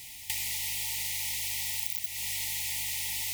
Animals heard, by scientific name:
Poecilimon gracilis